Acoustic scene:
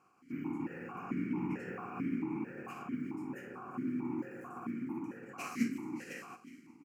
bus